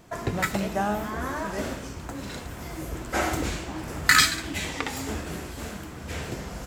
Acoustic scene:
restaurant